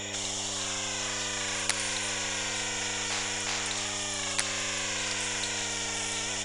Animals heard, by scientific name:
Leptodactylus labyrinthicus, Physalaemus albonotatus, Pithecopus azureus